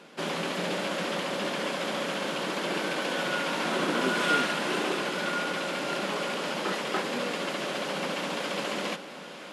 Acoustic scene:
street